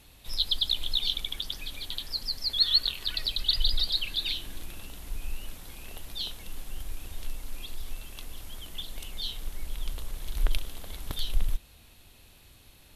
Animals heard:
Erckel's Francolin, Eurasian Skylark, Red-billed Leiothrix